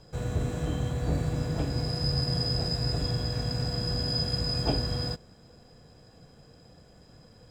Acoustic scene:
subway